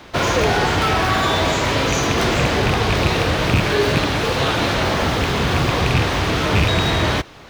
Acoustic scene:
subway station